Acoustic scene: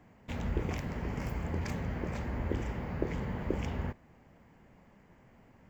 street